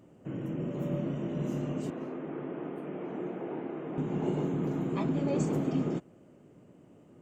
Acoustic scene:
subway